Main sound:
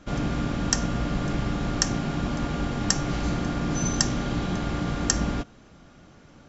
valve